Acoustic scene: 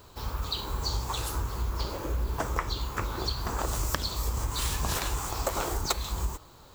park